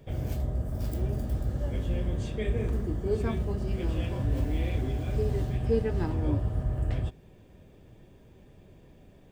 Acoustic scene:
crowded indoor